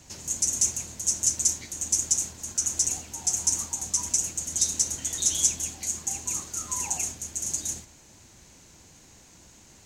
Recording the birds and insects in my garden on a hot summers day. Cicadas click and sing loudly. The occasional distant car can be heard faintly. There are magpies, butcher birds and lots of little birds that I don't know all the proper names but call them fan-tail, silver-eye, honey-eater and fairy wren.
Recorded with Samsung phone (Galaxy S4)
summer, birds